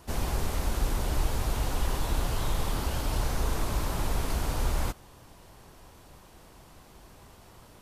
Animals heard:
Mourning Warbler